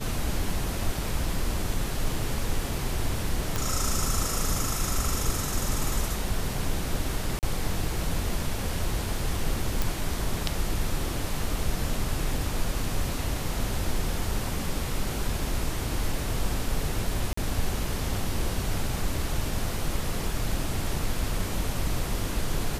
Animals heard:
Red Squirrel